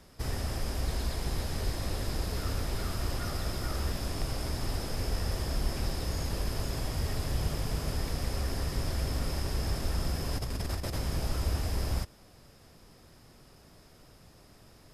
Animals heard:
American Crow